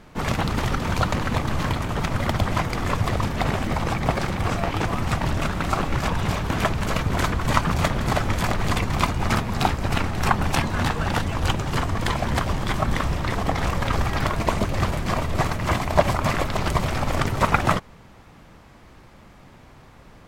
horses to the gate in mud
This is the sound of horses walking by at Arapahoe Park in Colorado. It just finished raining so the track is now listed as sloppy and you can hear how muddy it is. The crowd sounds are relatively quiet.
track, race, crowd, horse-racing